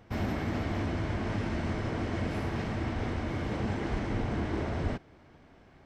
pociąg towarowy Poznań Starołęka 19.09.2018
19.09.2018: passing by cargo train, Poznan-Staroleka station, while waiting for the train to Łódź. Recorder zomm h1.
ambience, city, field-recording, noise, Poznan, railway, train, train-station